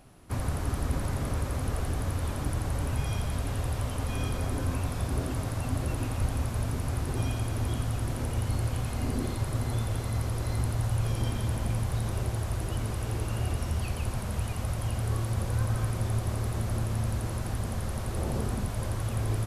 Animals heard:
Blue Jay